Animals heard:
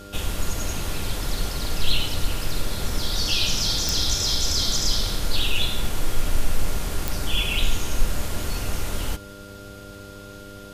Black-capped Chickadee, Ovenbird, Red-eyed Vireo